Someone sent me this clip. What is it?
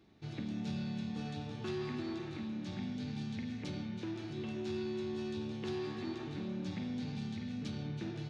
cool music in garage band ....... i am runing out of ideas ..... bye